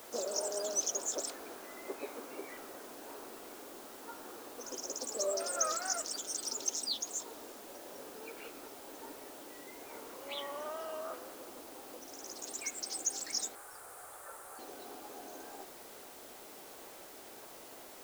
serin singing (thank you reinsamba), unprocessed. The bird perched so close to the microphone it nearly overloaded the recording. There are some soft sounds of hens in background/ un verdecillo cantando (gracias reinsamba), posado tan cerca del microfono que casi lo saturó. Suenan bajito una gallinas también